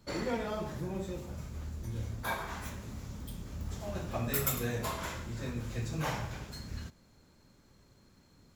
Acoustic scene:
crowded indoor